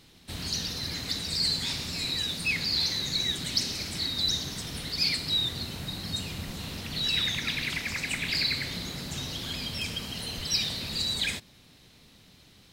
Amphitheatre Morning
Recording of birds at a natural amphitheatre in the Australian bush. Bundanon Estate, New South Wales Australia.
new-south-wales, australian-bush, field-recording, nature, ambiance, australia, forest, birds, autumn